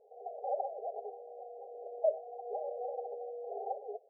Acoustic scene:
crowded indoor